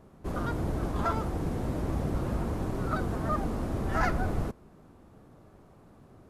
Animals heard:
Canada Goose